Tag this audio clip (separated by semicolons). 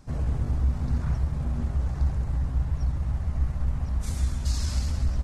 diesel-locomotive; railroad; train